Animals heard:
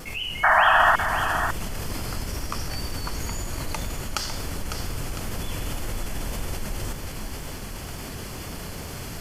Black-throated Green Warbler, Blue-headed Vireo, Rose-breasted Grosbeak